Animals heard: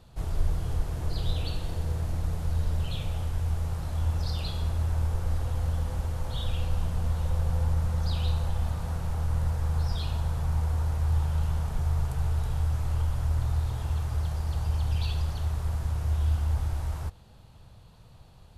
Ovenbird, Red-eyed Vireo